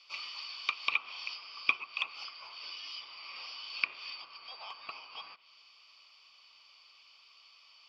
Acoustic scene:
restaurant